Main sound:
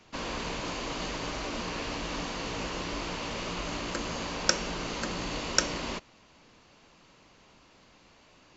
valve